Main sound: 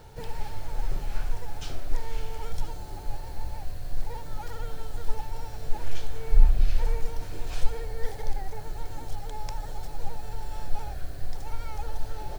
mosquito